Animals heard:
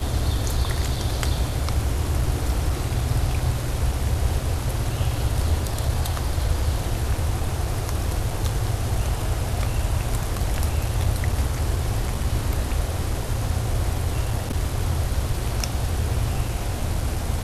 Ovenbird